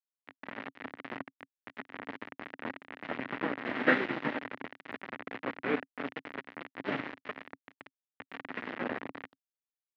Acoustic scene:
cafe